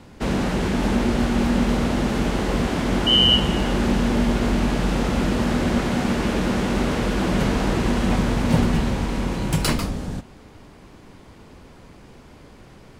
Interior of a subway car (vagón de metro)
Recording in the interior of a suburban in Madrid, Spain. Very clean sound with few people, as it was recorded very early in the morning.
Sound recording by Juan Jose Dominguez.
field-recording, interior, metro, train, suburban, metropolitan